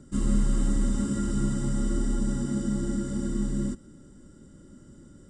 LAYERS 021 - N-Dimensional Parallel Space-38
LAYERS 021 - N-Dimensional Parallel Space is an extensive multisample packages where all the keys of the keyboard were sampled totalling 128 samples. Also normalisation was applied to each sample. I layered the following: a pad from NI Absynth, a high frequency resonance from NI FM8, a soundscape from NI Kontakt and a synth from Camel Alchemy. All sounds were self created and convoluted in several way (separately and mixed down). The result is a cinematic soundscape from out space. Very suitable for soundtracks or installations.